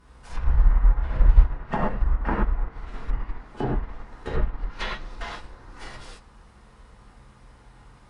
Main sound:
footsteps